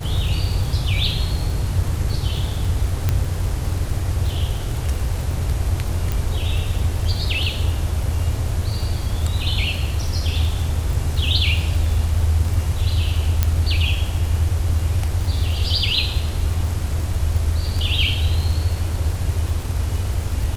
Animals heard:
Eastern Wood-Pewee, Red-eyed Vireo